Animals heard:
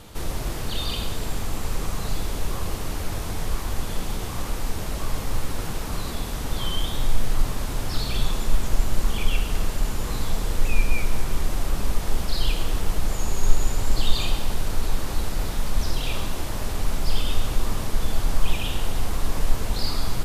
Eastern Chipmunk, Northern Parula, Red-eyed Vireo